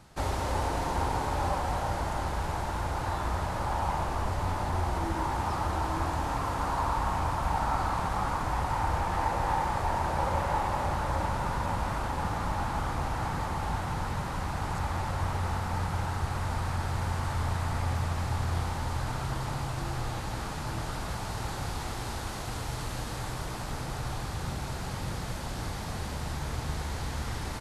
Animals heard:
unidentified bird